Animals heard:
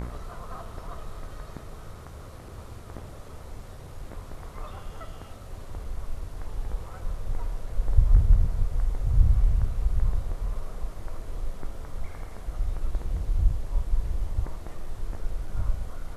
Canada Goose, Red-bellied Woodpecker, Red-winged Blackbird